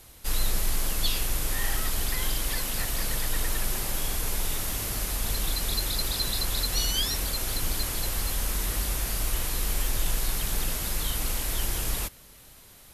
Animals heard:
Erckel's Francolin, Hawaii Amakihi